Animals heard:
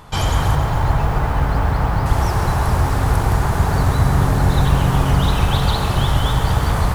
Purple Finch